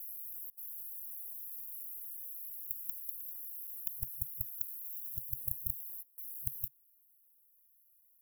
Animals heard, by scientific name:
Metaplastes ornatus